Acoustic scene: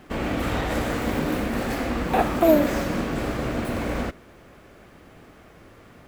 subway station